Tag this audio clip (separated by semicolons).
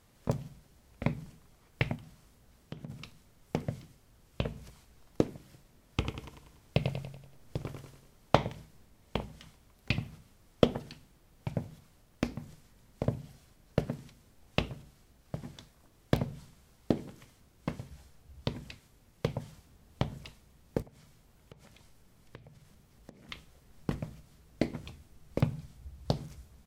steps; footstep; footsteps